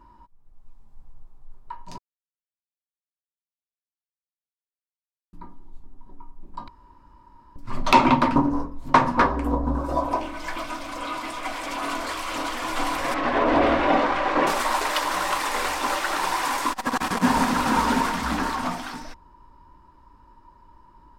Old Toilet Chain pull Flush
This is the flushing sound of a old chain pull toilet.
Chain, cistern, drain, empty, flush, flushing, gurgle, jet, liquid, Loo, Old, pressure, Pull, splash, toilet, toilette, water, wc